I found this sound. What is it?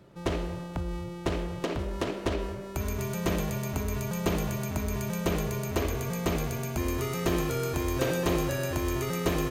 Sonic 500 Act 1 Zone 1 OST (Fire and Flames Zone)
Created August 11, 2019 in LMMS, Audacity, and with a Yamaha Clavinova and an Arturia Minibrute. 120 bpm.
Note: There is no Sonic 500. I made that title up.
Enjoy.
soundtrack, lmms, vibe, electronic, funny, loop